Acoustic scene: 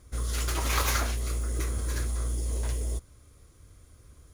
kitchen